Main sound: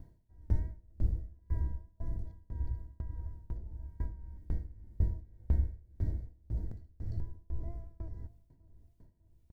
mosquito